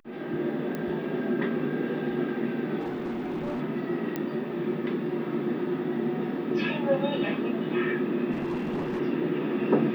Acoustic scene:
subway